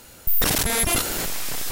short clips of static, tones, and blips cropped down from raw binary data read as an audio stream. there's a little sequence marked as 'fanfare' that tends to pop up fairly often.